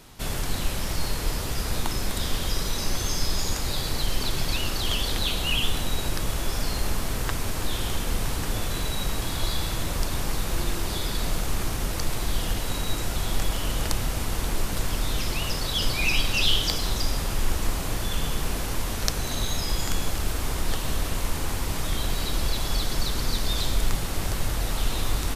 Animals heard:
Black-capped Chickadee, Black-throated Green Warbler, Blue Jay, Blue-headed Vireo, Ovenbird, Scarlet Tanager